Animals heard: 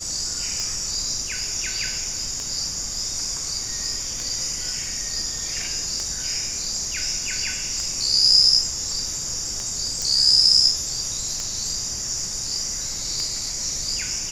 Black-faced Antthrush, Buff-breasted Wren, White-crested Spadebill